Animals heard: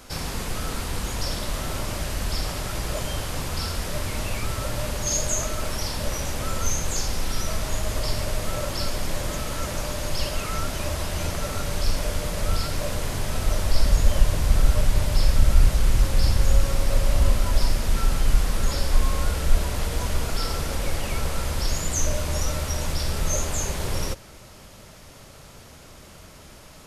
Laughing Falcon, Rufous-tailed Hummingbird, Yellow Warbler